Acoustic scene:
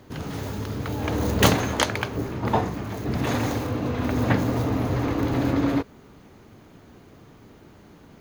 bus